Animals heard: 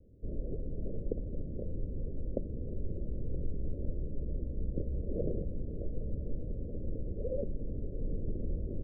Black-and-white Warbler, Black-throated Green Warbler